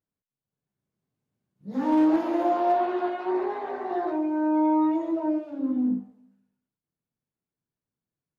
A funny sound like an angry elephant blowing through its trunk. Made by blowing into a 10-foot-long PVC pipe.
angry, blare, elephant, horn, trumpet